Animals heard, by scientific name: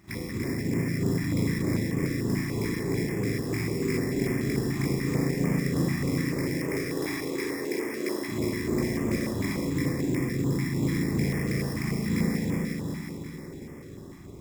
Eumodicogryllus bordigalensis